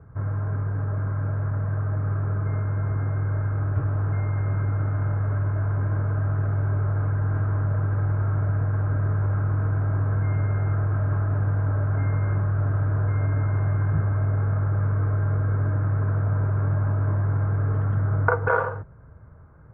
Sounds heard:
cutlery dishes, phone ringing, running water